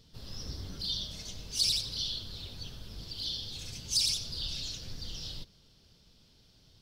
bird ambiance
field recording with lots of birds @ a village in Spain.
First recording in a group of seven.
ambient, village